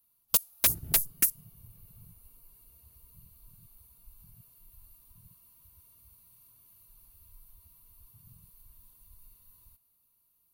Gas hob ignition
Igniting a gas burner on a kitchen worktop and letting it run. Picked the biggest hob to get the best sound. Recorded to test close-range capability of internal mics on my Google Pixel 6 smartphone. Edited in Adobe Audition.